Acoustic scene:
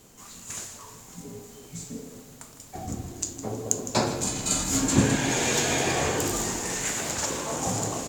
elevator